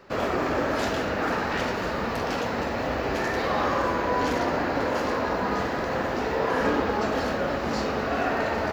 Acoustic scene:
crowded indoor